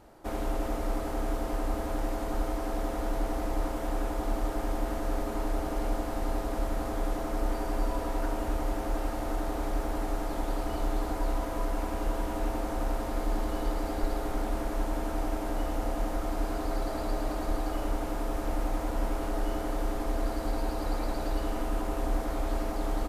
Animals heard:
Black-throated Green Warbler, Common Yellowthroat, Pine Warbler